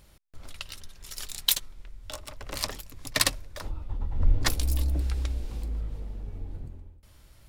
keys in ignition and start